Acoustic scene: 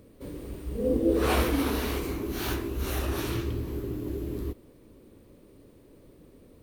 elevator